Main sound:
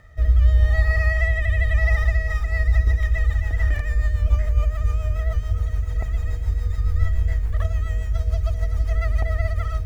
mosquito